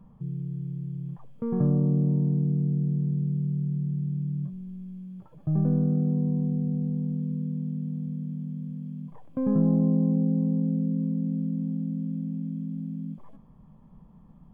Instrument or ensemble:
electric guitar